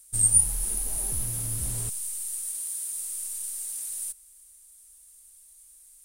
res out 09
In the pack increasing sequence number corresponds to increasing overall feedback gain.